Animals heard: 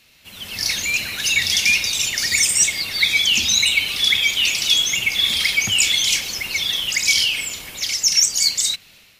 White-browed Robin-Chat, White-browed Sparrow-Weaver